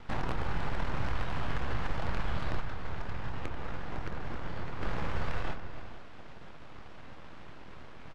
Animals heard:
Red-eyed Vireo